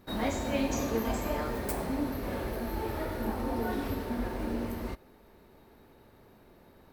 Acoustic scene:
subway station